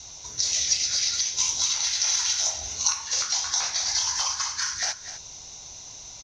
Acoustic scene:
restroom